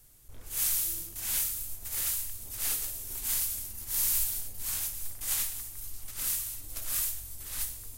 sweeping the shavings
Sweeping chips near the machine with a broom.
chips, factory, industrial, machine, machinery, mechanical, shavings, sweeping